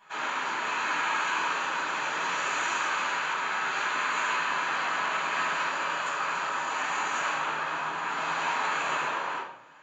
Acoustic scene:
street